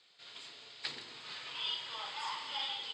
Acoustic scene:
subway